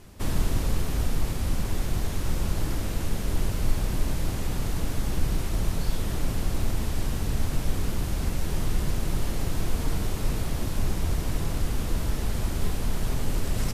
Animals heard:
Golden-crowned Kinglet, Red-eyed Vireo